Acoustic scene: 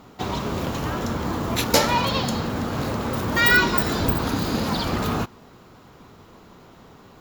residential area